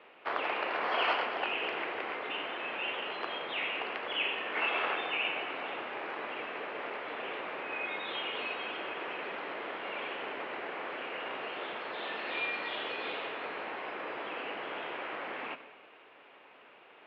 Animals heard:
Hermit Thrush, Ovenbird, Red-eyed Vireo, Scarlet Tanager